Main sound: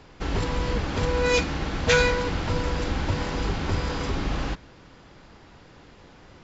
slide rail